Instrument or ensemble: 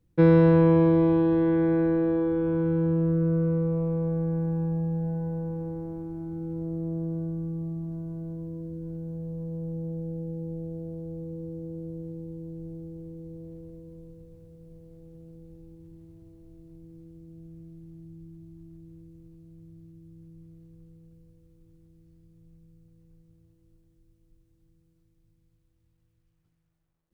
grand piano